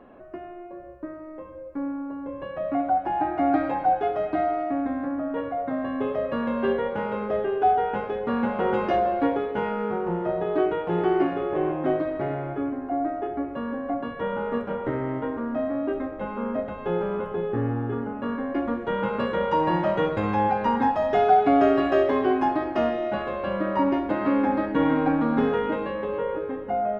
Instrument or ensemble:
solo piano